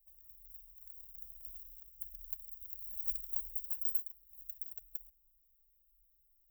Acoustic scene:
kitchen